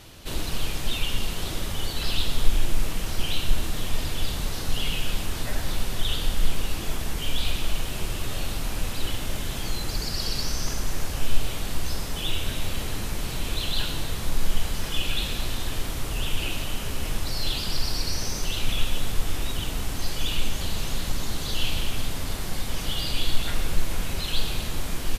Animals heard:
Black-and-white Warbler, Black-throated Blue Warbler, Ovenbird, Red-eyed Vireo